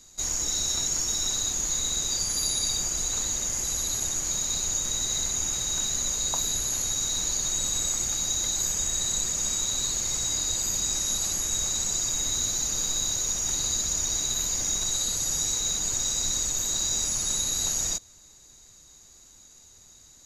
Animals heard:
Hauxwell's Thrush